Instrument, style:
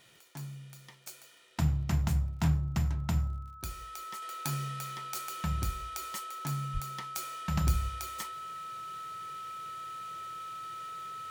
drum kit, latin